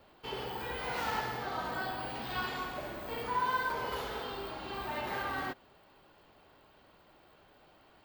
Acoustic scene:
cafe